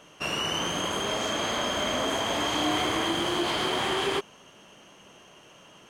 15 metro line C departure
Train departures the metro station, line C, Prague.
subway, metro, Czech, Prague, station, Panska, underground, CZ, train